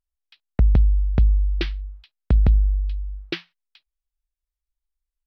Drumloop Lo-fi base 1 - 2 bar - 70 BPM (swing)
Beat with old electronic elements (808)...